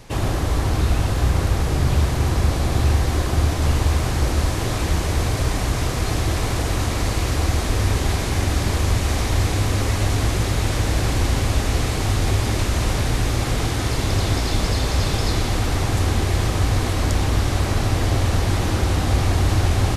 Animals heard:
Ovenbird, unidentified bird